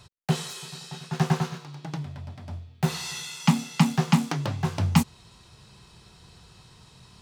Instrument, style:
drum kit, neworleans